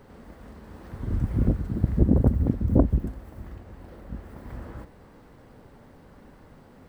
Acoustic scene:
residential area